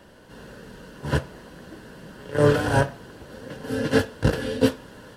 Scrolling the length of the radio dial in Bozeman, MT. Recorded with Rode NTG-2 mic into Zoom H6 Handy Recorder.